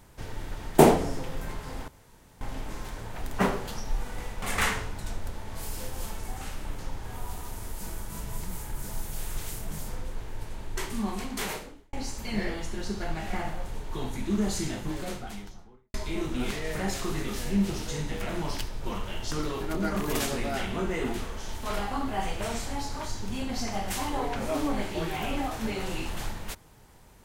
ambiance inside a supermarket, Spanish PA system / ambiente dentro de un supermercado, megafonía en español
field-recording, city, shopping, pa-system, tannoy, ambiance